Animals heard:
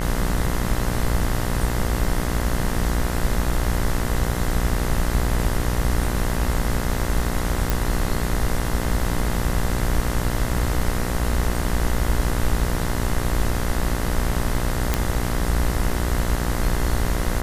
Black-throated Green Warbler